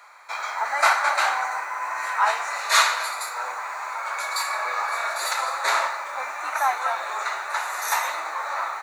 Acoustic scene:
cafe